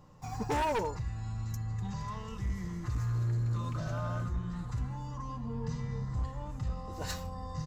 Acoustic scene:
car